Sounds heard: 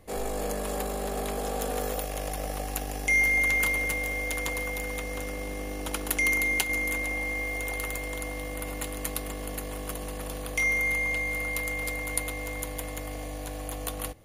keyboard typing, microwave, phone ringing